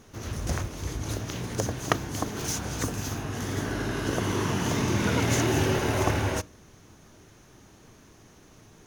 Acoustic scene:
residential area